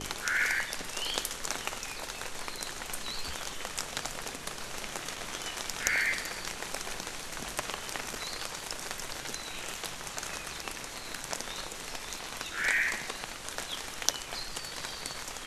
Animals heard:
Omao, Warbling White-eye